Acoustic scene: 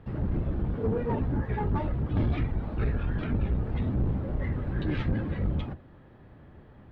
residential area